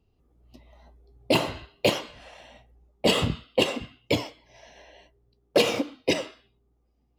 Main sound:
cough